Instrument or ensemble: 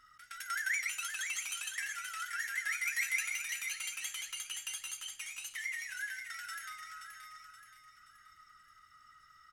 flexatone